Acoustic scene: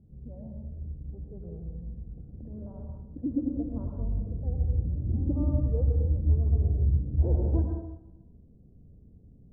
car